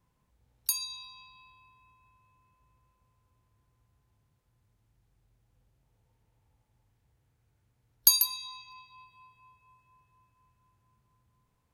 Bell ringing
A small bell being rung. Unfortunately I had very little time with this object so I only managed to record 2 acceptable rings. Hopefully they're of use to someone anyway.